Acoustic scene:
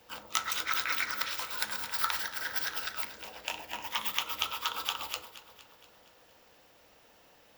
restroom